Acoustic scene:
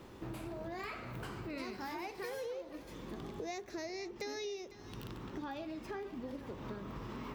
cafe